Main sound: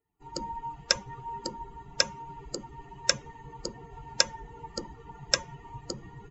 valve